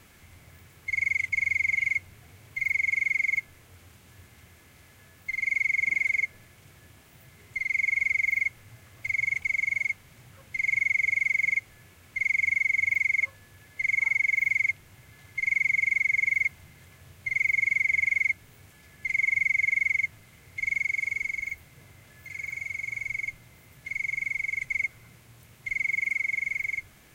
20161030 cold.cricket.71
During a (relatively) cold night, a lonely cricket chirps softly. Dog barkings in background. Audiotechnica BP4025 > Shure FP24 preamp > Tascam DR-60D MkII recorder. Aceña de la Borrega (Extremadura, Spain)